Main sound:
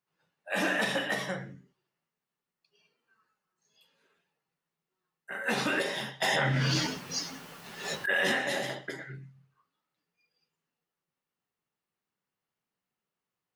throat clearing